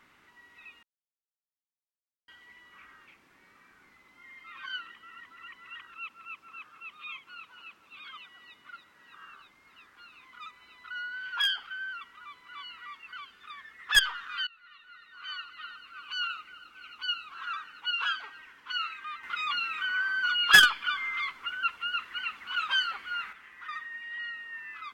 recorded with a TASCAM DR-22WL device on a beach at baltic sea